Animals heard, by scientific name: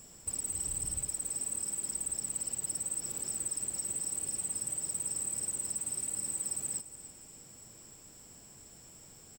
Gryllus pennsylvanicus